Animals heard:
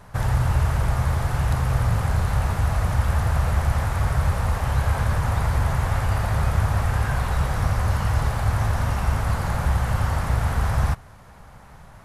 American Crow